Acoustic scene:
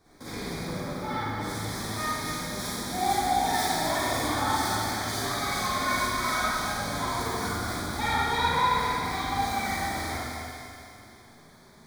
park